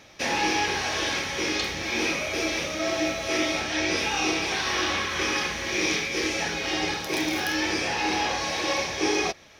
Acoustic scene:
restaurant